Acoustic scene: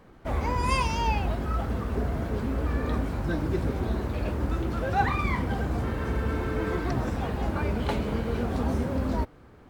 residential area